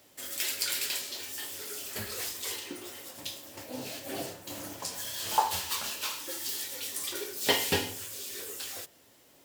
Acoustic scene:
restroom